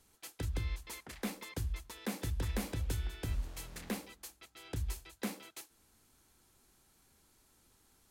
Organ type HipHop beat
Short hip hop track with some orchestral elements
beat, drums, groovy, hip-hop, loop, music, oldschool, orchestral, piano, rubbish